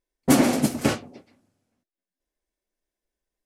Hit on metal - 1
Wood being hit/falling.
{"fr":"Coup sur du métal - 1","desc":"Un coup sur du métal ou une chute d'un objet en métal.","tags":"métal frapper porte coup tomber"}
door, falling, hit, knock, metal